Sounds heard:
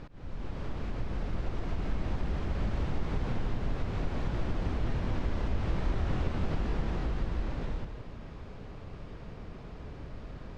waves and surf, ocean, water